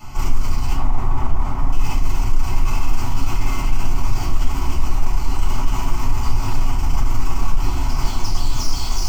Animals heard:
Ovenbird, Red-breasted Nuthatch, Red-eyed Vireo